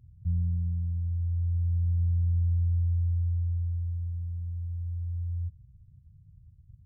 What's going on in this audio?
Low F-note recorded on a Fender Stratocaster.
F-note, electric-guitar, low-f, fender-stratocaster, clean